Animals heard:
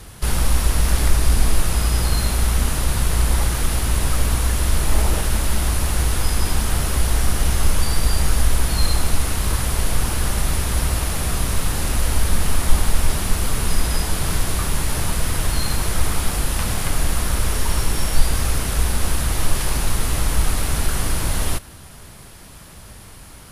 Black-throated Green Warbler, Hermit Thrush